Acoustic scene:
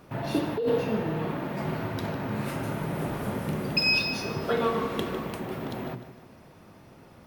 elevator